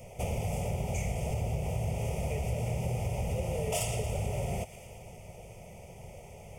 street light day people traffic activity soft haze Verdun, Montreal, Canada
activity, Canada, day, haze, light, Montreal, people, soft, street, traffic